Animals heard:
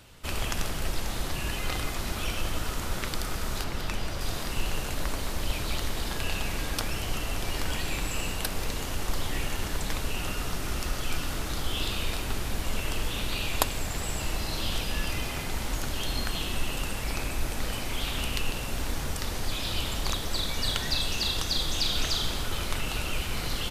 American Crow, American Robin, Ovenbird, Red-eyed Vireo, Unknown, Wood Thrush, Yellow-rumped Warbler